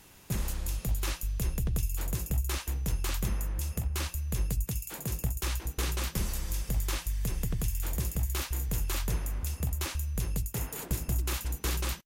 TheLeak Hiphop DrumLoop
4 bars Dirty South/Trap music drum
Bpm 82
dirty, drumbeat, drums, hip, hop, rap